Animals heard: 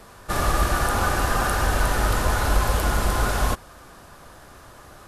Canada Goose